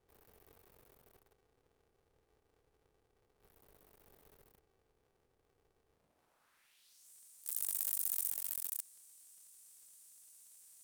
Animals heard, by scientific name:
Conocephalus fuscus